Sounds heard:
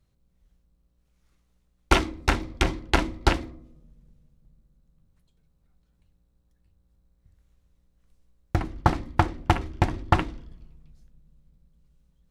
knock, door, domestic sounds and home sounds